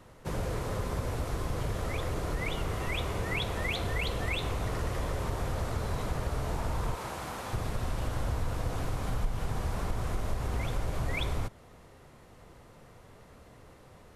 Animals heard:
Northern Cardinal